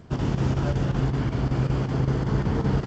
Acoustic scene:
street